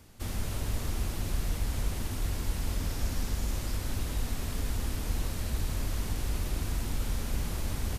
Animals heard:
Northern Parula